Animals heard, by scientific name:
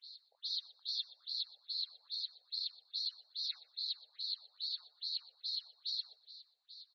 Cyclochila australasiae